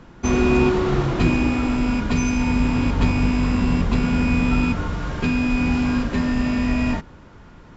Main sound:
slide rail